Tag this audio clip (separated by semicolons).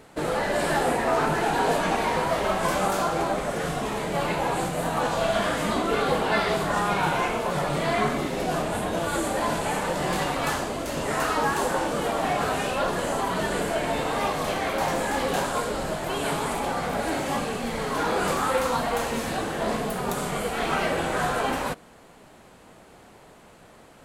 ambience; field-recording; korea; seoul; voice